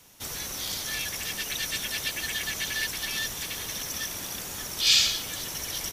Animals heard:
Egyptian Goose